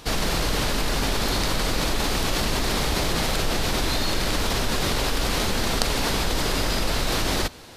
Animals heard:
Black-throated Green Warbler, Hermit Thrush